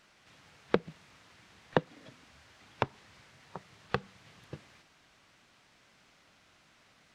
mco walk b01
Footsteps...
NOTE:
These are no field recordings but HANDMADE walking sounds in different speeds and manners intended for game creation. Most of them you can loop. They are recorded as dry as possible so you should add the ambience you like.
HOW TO MAKE THESE:
1. First empty two bottles of the famous spanish brandy Lepanto.
2. Keep the korks - they have a very special sound different from the korks of wine bottles.
3. Then, if you're still able to hit (maybe you shouldn't drink the brandy alone and at once), fill things in a flat bowl or a plate - f. e. pepper grains or salt.
4. Step the korks in the bowl and record it. You may also - as I did - step the korks on other things like a ventilator.
5. Compress the sounds hard but limit them to -4 db (as they sound not naturally if they are to loud).
ground, walks, footsteps, steps, walking, floor